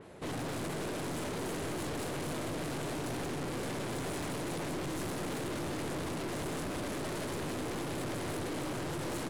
Room Tone Office Building Bathroom Air Conditioner Run
street, nature, ambiant, effects, europe, vehicles, urban, animals, effect, tone, ambient, ambiance, animal, carnival, water, fx, carnivals, sound, air, ambience, atmosphere, vehicle, outdoors, sfx, background